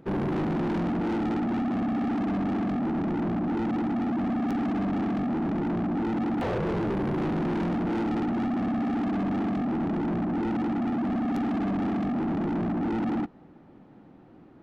Distorted sin wave scream 2 [LOUD]
dark, distorted, distortion, experimental, flstudio, gabber, hard, hardcore, loud, noise, noisy, processed, sfx, sine, vst